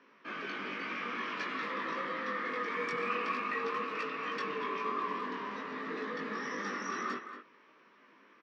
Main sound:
ship or boat